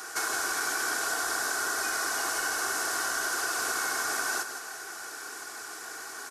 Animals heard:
Iiwi